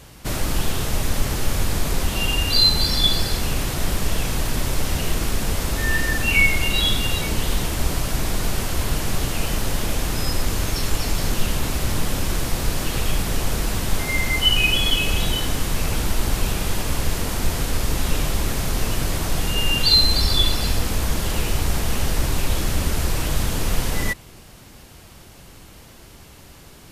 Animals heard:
Hermit Thrush, Red-eyed Vireo